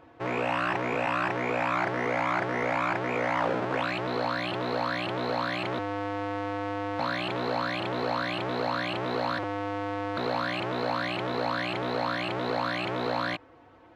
Colorino light probe, LED nightlight, on, off, move around
Moving the Colorino around near an LED nightlight I borrowed from the bathroom. LED's have some seriously strange modulation. This one's brighter than the average LED that shows your electronic device is on, but not as bright as the 4-watt incandescent nightlight we used to have. It doesn't seem to have a discernable attack and fade when turned on and off, but who can really tell with that crazy woop woop modulation. How can anybody look at that!
The Colorino Talking Color Identifier and Light Probe produces a tone when you hold down the light probe button. It's a pocket sized 2-in-1 unit, which is a Color Identifier/Light Detector for the blind and colorblind. The stronger the light source, the higher the pitch. The more light it receives, the higher the pitch. So you can vary the pitch by moving and turning it.
Recorded from line-in on my desktop using Goldwave. Low-pass filter was applied to lock out the 16khz sampling frequency.
60hz-buz, accessibility, Assistive-technology, blind, buzz, buzzy, color-blind, color-detector, electronic, experimental, fm, frequency-modulation, led, led-light, light-probe, light-to-sound, modulated-light, modulation, noise, playing, scifi, tone, weep-weep, weird, woop-woop